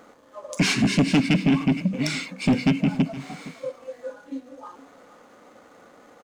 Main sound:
laughter